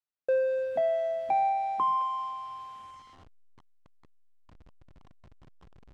Tannoy chime 01
An imitation of a chime you might hear before an announcement is made.
chime, melody